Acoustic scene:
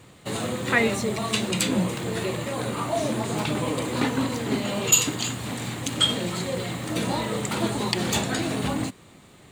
crowded indoor